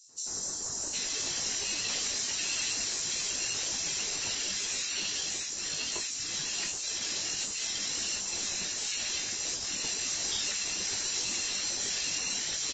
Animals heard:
Amazonian Pygmy-Owl